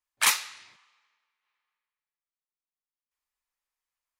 Wasr RPK Charge Foreward1
An AK's charging handle being let go.